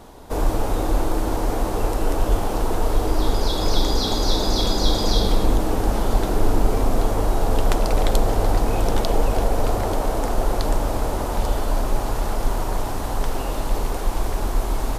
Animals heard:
Ovenbird, Red-eyed Vireo